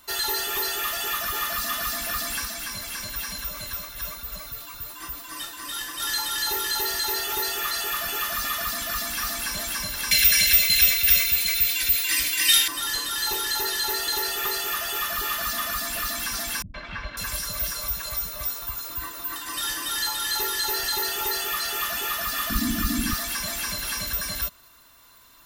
Created by Kimathi Moore for use in the Make Noise Morphagene.
“The sounds I've tried sound very good for the Morphagene i hope, and are very personal to me. That was bound to happen, they're now like new creatures to me, listening to them over and over again has made them very endearing to me. I also added my frame drums which I thought would be a good addition, sound tools, heater, Julie Gillum's woodstove, and a small minimalist piano composition.. In addition to the roster 2 of them are from Liz Lang, whom I wanted to include here as she was my sound/composition mentor.”